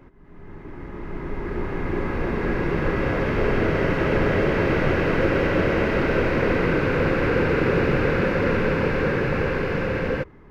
Spooky Hum
Pad sound, very airy and tense.
aity, ambient, dark, dirge, noise, pad, soundscape, tension